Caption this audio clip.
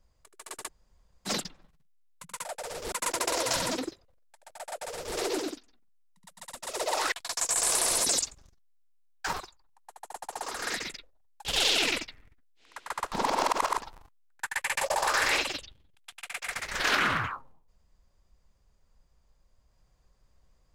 Digital Nanobot Foreplay
Two messy digital grasshoppers covered in bytes going at it binary style.
nanobot, electronic, foreplay, digital, abstract